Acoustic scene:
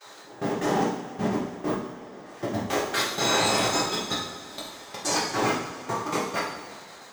bus